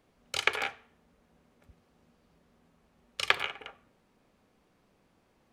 A plastic headset being dropped onto a wooden desk
bluetooth, wood, headset